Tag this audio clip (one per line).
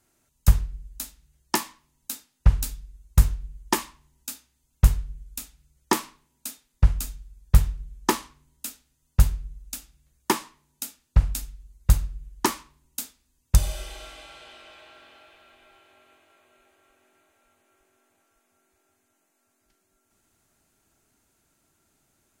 110-bpm
ballad
beat
drums